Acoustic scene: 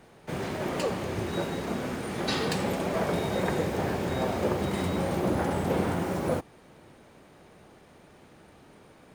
subway station